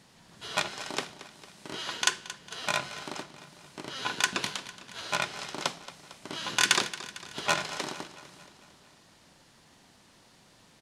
An old rocking chair in movement on the wooden floor of an apartment in Montreal.